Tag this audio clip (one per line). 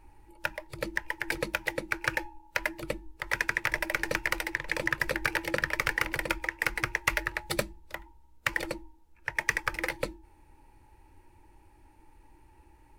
mechanical
type
keystroke